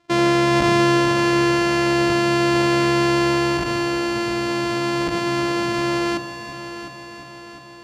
Weird FX Loop :: Almost Òrganic Nasal
This almost organic sounding sound loop, resembles somewhat of an ethnic instrument. It was created with a no-input-mixing-desk controlled and modulated feedback "noise".